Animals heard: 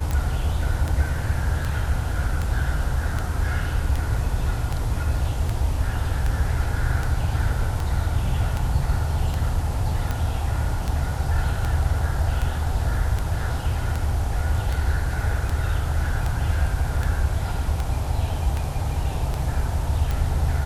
American Crow